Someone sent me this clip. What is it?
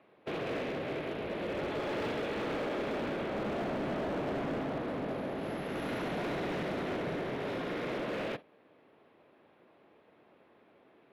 Ghosts in the Wind
Made with background in mind for horror oriented media.
Ambient, Atmosphere, Background, Cinematic, Dark, Drone, Film, Ghosts, Horror, Movie, Wind